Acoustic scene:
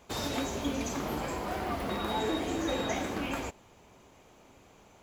subway station